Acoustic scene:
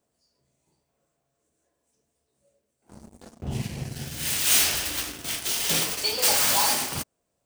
elevator